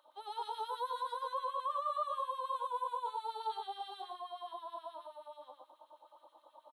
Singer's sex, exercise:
female, scales